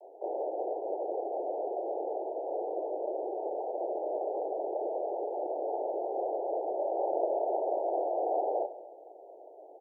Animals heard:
Blackburnian Warbler